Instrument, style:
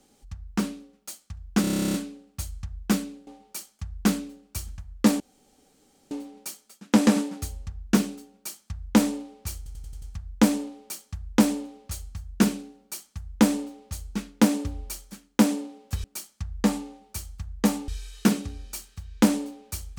drum kit, rock